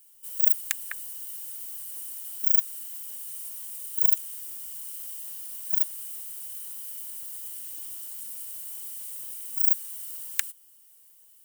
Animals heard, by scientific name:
Pterolepis spoliata